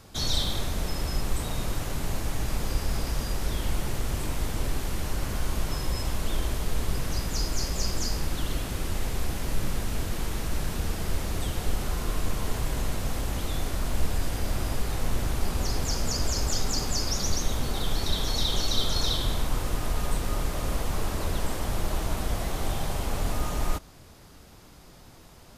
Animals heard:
Black-throated Green Warbler, Blue-headed Vireo, Nashville Warbler, Ovenbird